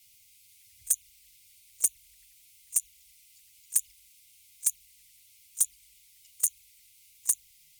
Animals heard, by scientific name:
Eupholidoptera schmidti